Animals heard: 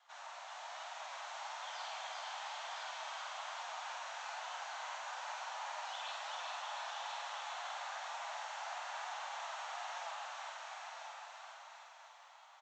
Red-eyed Vireo